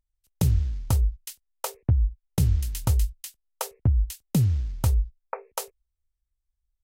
SlowZouk3 61 BPM
Slow zouk drum beat loop
drum, loop, slow, beat